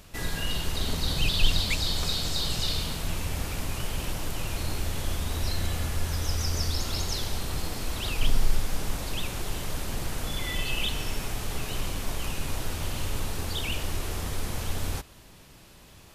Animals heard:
Chestnut-sided Warbler, Eastern Wood pewee, Ovenbird, Red-eyed Vireo, Wood Thrush